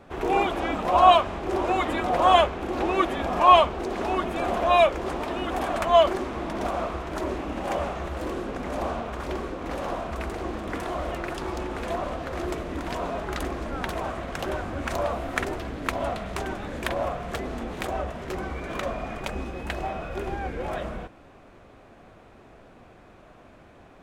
Crowd on Moscow anti-corruption protest 12 june 2017
Anti-corruption protest meeting (2017.06.12) in Moscow.
People are talking and shouting "Russia without Putin!", "Shame!" etc.
Recorded with:ZOOM H6 (XY-mic)